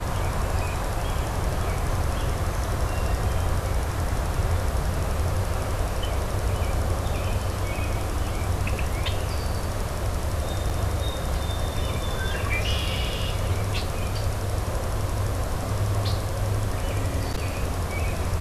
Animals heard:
American Robin, Red-winged Blackbird, Song Sparrow